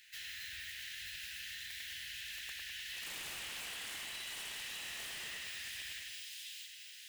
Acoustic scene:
residential area